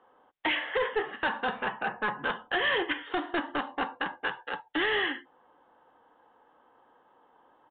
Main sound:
laughter